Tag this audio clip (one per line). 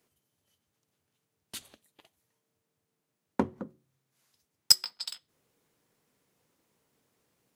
bottle
jar
cap